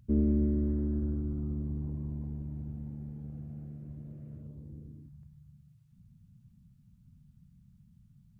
single string plucked medium-loud with finger, allowed to decay. this is string 2 of 23, pitch D2 (73 Hz).
acoustic, flickr, guzheng, kayageum, kayagum, koto, pluck, string, zheng, zither